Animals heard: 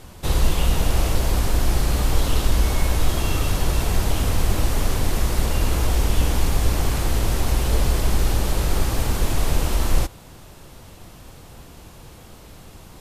Hermit Thrush, Red-eyed Vireo